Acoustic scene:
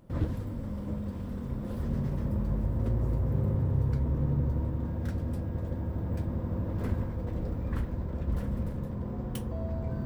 bus